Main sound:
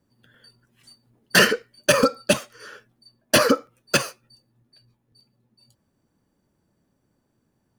cough